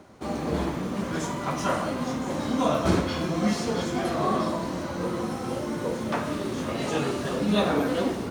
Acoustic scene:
crowded indoor